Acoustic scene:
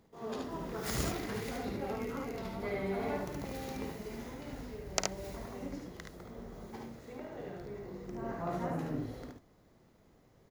crowded indoor